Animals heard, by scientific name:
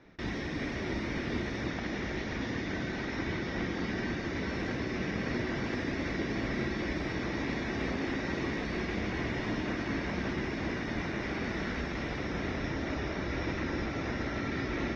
Thopha saccata